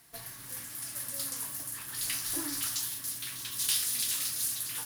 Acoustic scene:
restroom